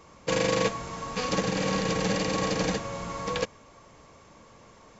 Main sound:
slide rail